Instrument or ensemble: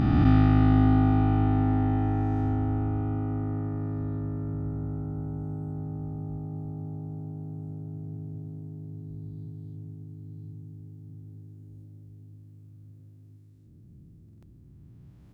harpsichord